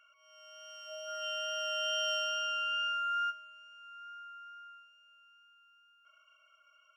tubular system G#4
This sample is part of the "K5005 multisample 11 tubular system" sample
pack. It is a multisample to import into your favorite sampler. It is a
tubular bell sound with quite some varying pitches. In the sample pack
there are 16 samples evenly spread across 5 octaves (C1 till C6). The
note in the sample name (C, E or G#) does not indicate the pitch of the
sound. The sound was created with the K5005 ensemble from the user
library of Reaktor. After that normalizing and fades were applied within Cubase SX.
multisample, reaktor, bell, experimental, tubular